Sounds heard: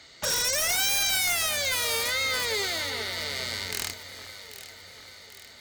squeak, door, domestic sounds and home sounds